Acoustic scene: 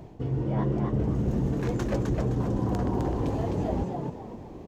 subway